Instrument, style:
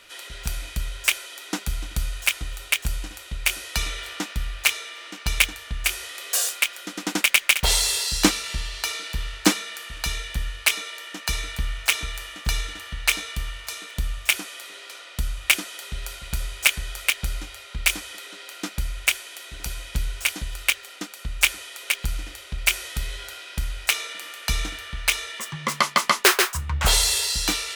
drum kit, funk